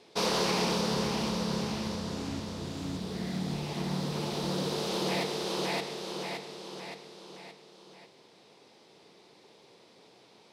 I recently contributed a track to a Triple LP set of krautrock cover versions ("Head Music 2", released by Fruits De Mer Records, December 2020). The song I chose to cover was Kraftwerk's "Autobahn".
If you know the track, you'll know that it uses synthesised traffic sounds alongside recordings of the same. On my version, I achieved these in three ways:
2) I got in my car with my Zoom recorder and made my own recordings of the engine starting, stopping, etc
3) I made my own sound effects using virtual synths and effects in Ableton Live 10
This particular sound falls into the third category.